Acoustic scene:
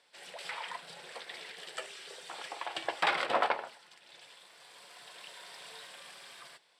kitchen